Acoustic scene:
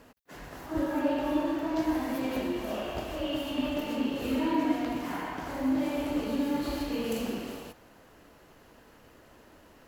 subway station